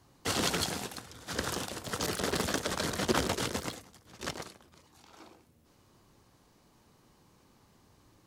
Popcorn Pour
Pouring microwave popcorn from a paper bag into a plastic bowl
food, pour, bowl